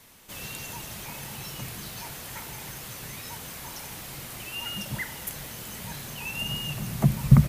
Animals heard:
Blue-naped Mousebird